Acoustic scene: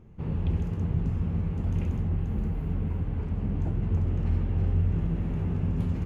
bus